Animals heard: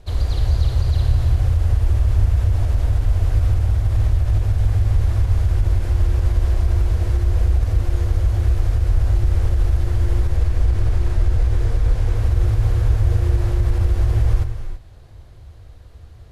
Ovenbird